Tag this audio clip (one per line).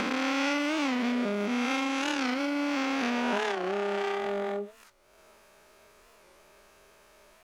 blues
smith
howie